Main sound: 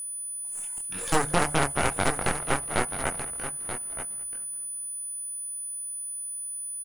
laughter